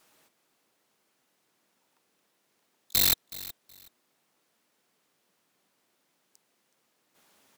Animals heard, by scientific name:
Eugryllodes pipiens